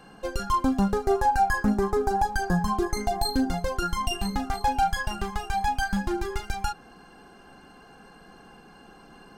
trance pulse 140bpm
fast, delay